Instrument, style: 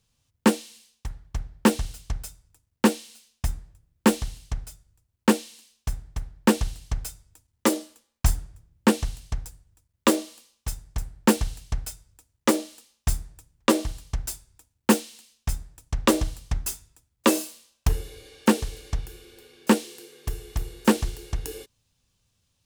drum kit, funk